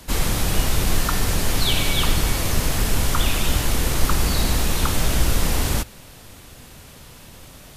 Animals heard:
Blue-headed Vireo, Red-eyed Vireo